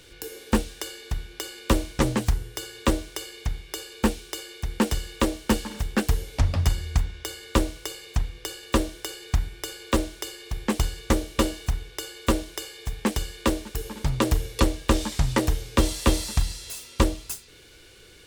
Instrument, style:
drum kit, rock